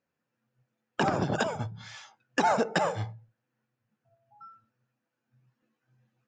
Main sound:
cough